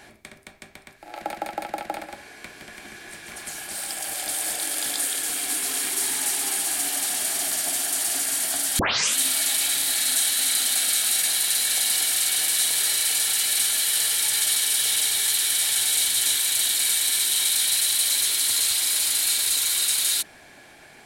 A stereo recording of my sink running, apologizes for the beginning since there is some handling noise. As for credit, no need, enjoy.
running, sound